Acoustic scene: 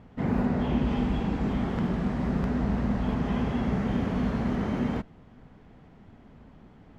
subway station